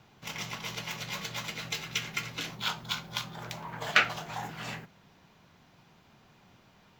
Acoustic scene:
restroom